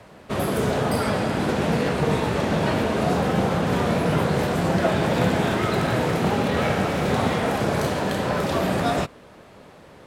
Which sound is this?
WALLA basic HALL
field, people, recording, walla